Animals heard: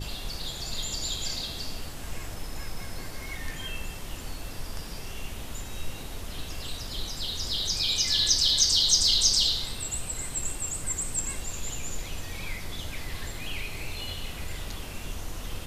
American Crow, Black-and-white Warbler, Black-capped Chickadee, Black-throated Green Warbler, Ovenbird, Red-breasted Nuthatch, Rose-breasted Grosbeak, Wood Thrush